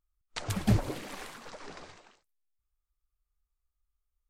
Water Splosh
A large piece of heavy metal thrown into a river.
Splosh, water, river, Splash, metal, sinking